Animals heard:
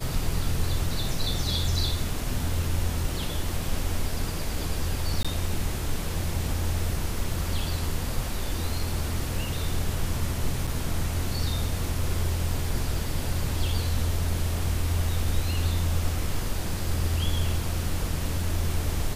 Blue-headed Vireo, Dark-eyed Junco, Eastern Wood pewee, Ovenbird